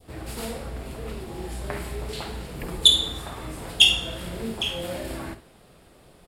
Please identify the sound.
cinema corredor
Áudio do som ambiente de um corredor de acesso a sala de cinema, gravado pelo microfone "Tascam dr-40" para a disciplina de Captação e Edição de Áudio do curso Rádio, TV e Internet, Universidade Anhembi Morumbi. São Paulo-SP. Brasil.
sound, ambient, movie-theater, effect, ambience, soundscape